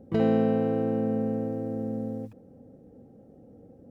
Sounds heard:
electric guitar, strum, guitar, plucked string instrument, musical instrument, music